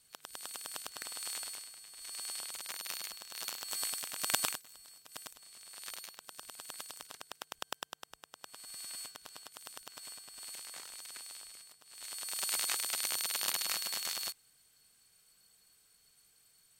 The sound of a router recorded with an induction microphone and a Zoom H1 Handy Recorder.